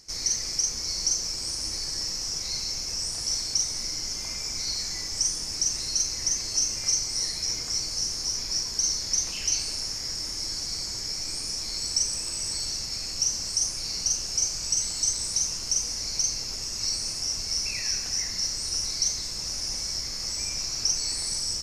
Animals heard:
Spot-winged Antshrike, Thrush-like Wren, unidentified bird